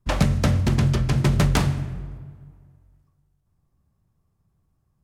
african fill002 bpm130 2bar
african, percussion, loop